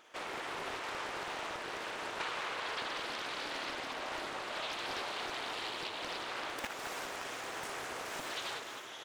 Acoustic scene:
subway station